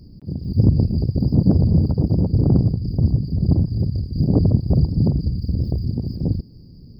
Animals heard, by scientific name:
Gryllus campestris